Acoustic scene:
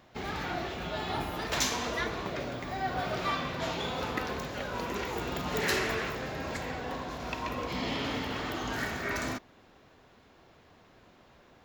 crowded indoor